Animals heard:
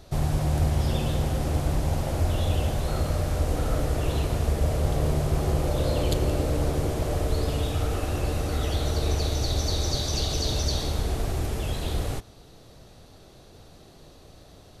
American Crow, Ovenbird, Red-eyed Vireo